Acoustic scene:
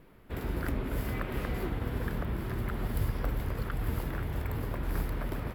residential area